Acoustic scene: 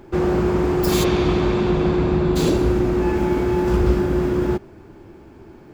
subway